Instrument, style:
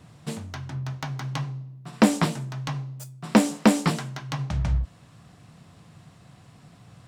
drum kit, neworleans